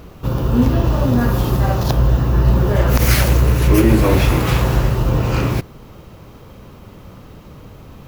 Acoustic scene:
crowded indoor